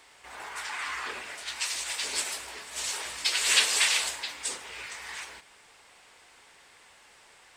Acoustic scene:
restroom